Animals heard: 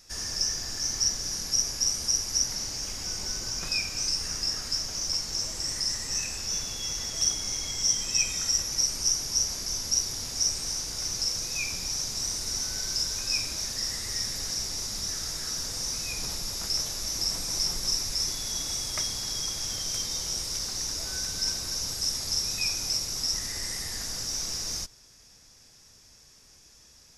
Amazonian Barred-Woodcreeper, Amazonian Grosbeak, Black-faced Antthrush, Buff-breasted Wren, Grayish Mourner, Hauxwell's Thrush, Little Tinamou, Solitary Black Cacique